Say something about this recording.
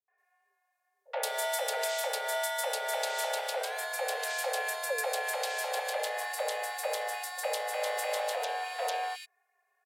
Slow Dubstep Demo [Remix]
bass, dubstep